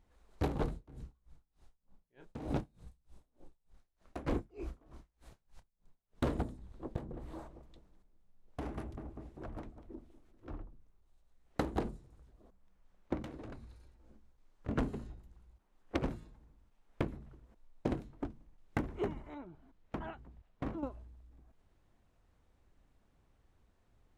Foley man hitting a car bonnet various
Numerous recordings of a human striking a car door, bonnet etc. Designed as elements to be combined for car crash effects.
foley, accident, crash